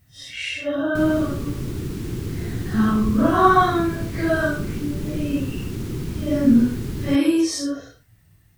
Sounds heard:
female singing, singing, human voice